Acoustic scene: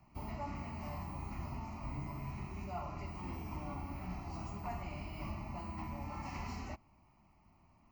cafe